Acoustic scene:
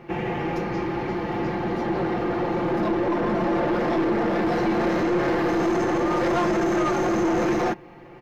subway